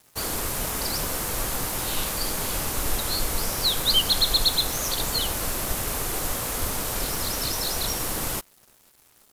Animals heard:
Dusky Flycatcher, Fox Sparrow, MacGillivray's Warbler